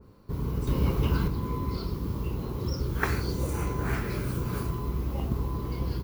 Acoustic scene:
park